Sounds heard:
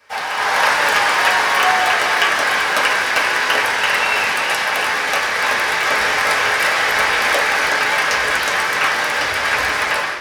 applause, cheering, human group actions